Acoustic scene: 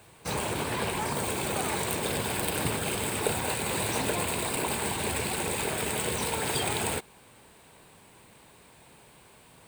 park